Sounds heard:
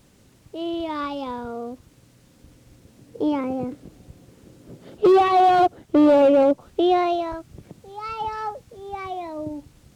singing, human voice